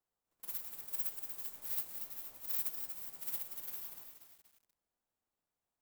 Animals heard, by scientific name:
Pholidoptera griseoaptera